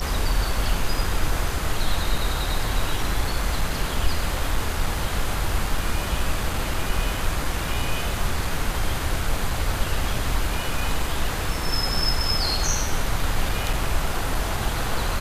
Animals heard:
Black-throated Green Warbler, Red-breasted Nuthatch, Winter Wren